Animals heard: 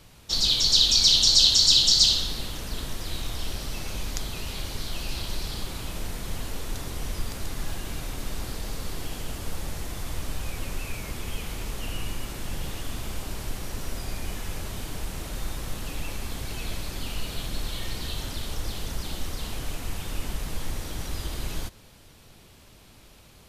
American Robin, Black-throated Blue Warbler, Black-throated Green Warbler, Ovenbird, Red-eyed Vireo, Tufted Titmouse, Wood Thrush